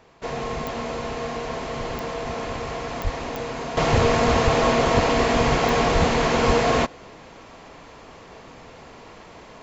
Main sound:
fan